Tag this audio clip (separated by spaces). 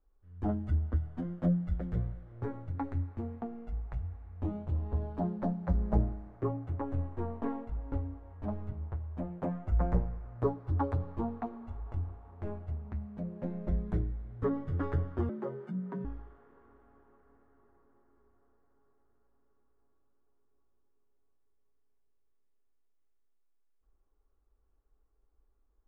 rythm synth